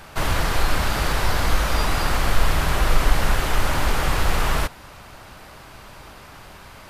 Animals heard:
Black-throated Blue Warbler, Black-throated Green Warbler